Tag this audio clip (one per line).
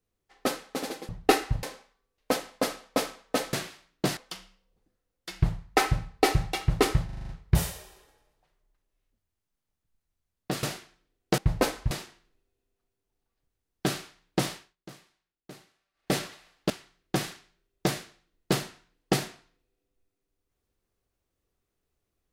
crash
drums
hihat
hip
hop
kick
kit
snare